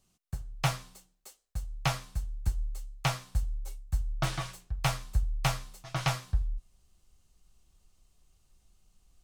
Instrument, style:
drum kit, rock